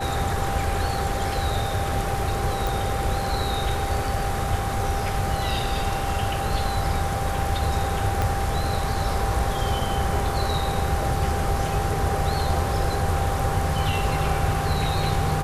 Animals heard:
Eastern Phoebe, Red-winged Blackbird